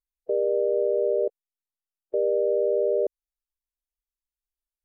Minor Chord Intonation
A minor chord in equal tempered intonation followed by a minor chord in just intonation. Sorry for no arpeggios on this one.
This series should be better tuned than the other sound titled "Minor Chord". In this chord, the just intonation uses a 6/5 and 3/2 ratio for the 3rd and 5th (respectively) from the root of the chord. The root of the chord was 400 hz, hence:
400hz,480hz,600hz
Whereas the other file used a 19/16 offset from the root, hence:
400hz,475hz,600hz
and does not sound as in tune.